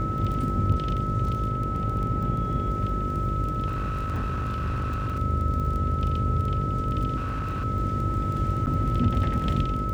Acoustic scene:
bus